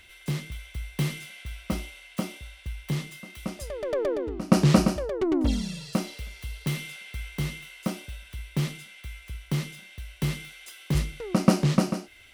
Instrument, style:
drum kit, latin